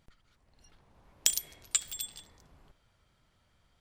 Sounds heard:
shatter, crushing, glass